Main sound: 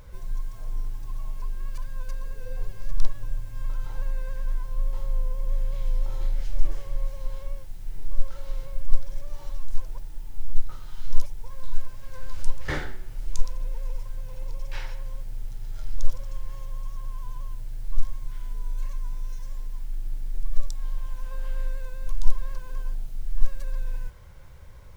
mosquito